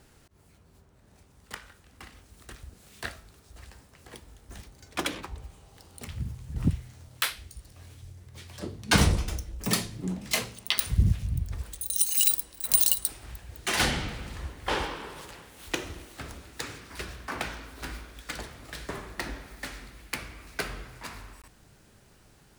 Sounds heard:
door open close, footsteps, keychain